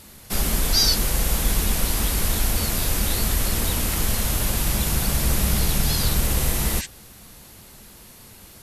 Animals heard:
Eurasian Skylark, Hawaii Amakihi